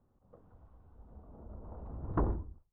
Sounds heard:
subway and metro and underground, rail transport, vehicle